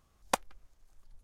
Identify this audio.
Glove Catch 7 FF008
1 quick, glove catch. high pitch, distant, soft/medium smack.
glove-catch, ball